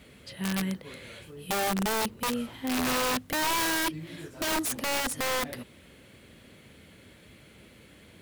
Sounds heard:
singing, human voice